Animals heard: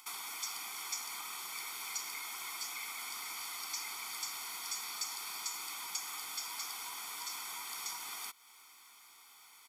Northern Double-collared Sunbird